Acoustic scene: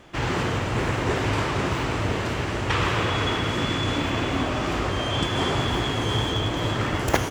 subway station